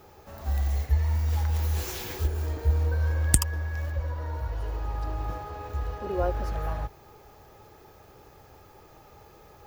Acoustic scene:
car